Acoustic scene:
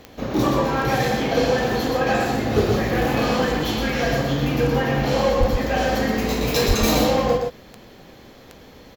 cafe